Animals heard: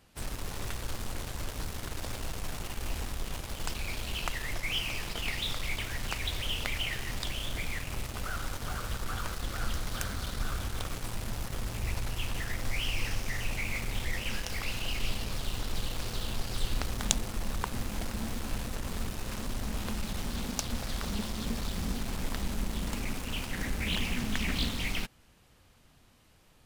American Crow, American Goldfinch, Black-throated Blue Warbler, Chestnut-sided Warbler, Ovenbird, Red-breasted Nuthatch, Rose-breasted Grosbeak